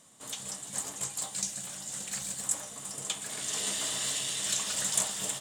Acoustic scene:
kitchen